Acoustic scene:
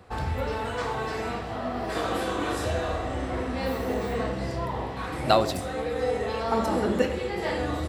cafe